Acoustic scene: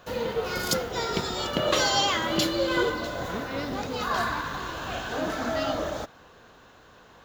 park